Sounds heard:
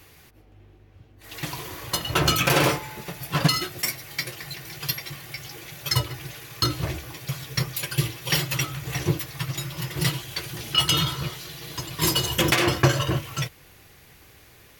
cutlery dishes, running water